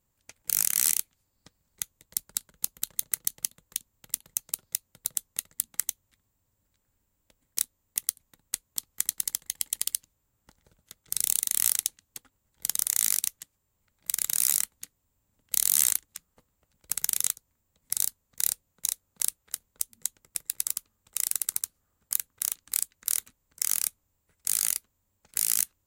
Small Mechanism, Switch, Stretch,Manual Servo, Plastic Ratchet.